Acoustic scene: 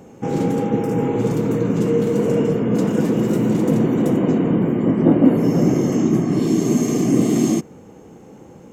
subway